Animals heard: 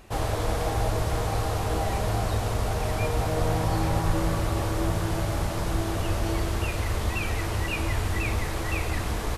Gray Catbird, Northern Cardinal